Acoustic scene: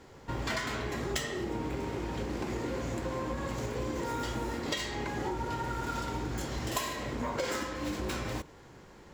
restaurant